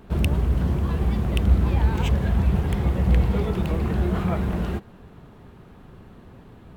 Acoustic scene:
park